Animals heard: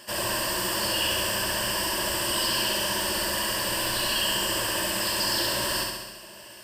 Red-eyed Vireo